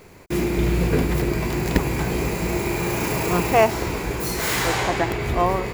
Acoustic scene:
subway station